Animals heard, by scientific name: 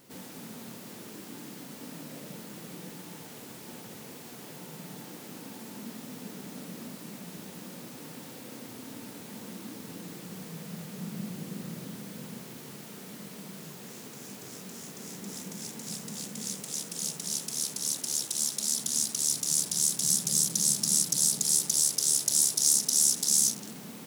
Chorthippus mollis